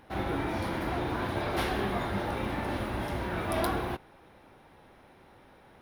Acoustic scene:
crowded indoor